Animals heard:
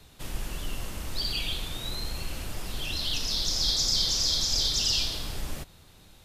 Eastern Wood pewee, Ovenbird, Red-eyed Vireo